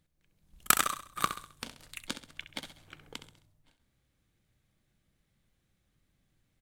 Crunchy Chew
A recording of me chewing the last bit of a lozenge.
First an open mouthed crunch is heard, followed by another. This transitions to closed mouth chewing noises mixed with lip smacking noises. The clip ends with a slight sound of a car driving by in the background.
Recorded using a H4n Zoom recorder.
Chew, Chewing, Crunch, Crunchy, Eating, Food, Lip, Lozenge, Mouth, Smacking